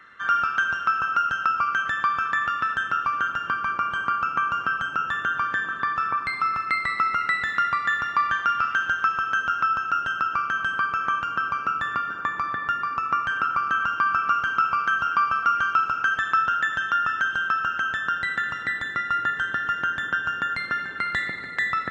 Keys Piano Echo 102bpm